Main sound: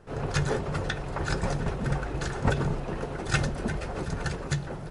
washing machine